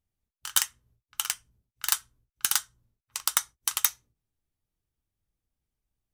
wooden spoons
A few assorted clicks from a wooden spoon instrument.
percussion, click